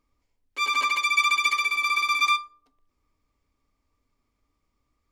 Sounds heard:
bowed string instrument, musical instrument, music